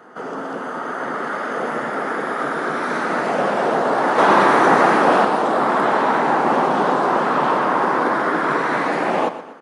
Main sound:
car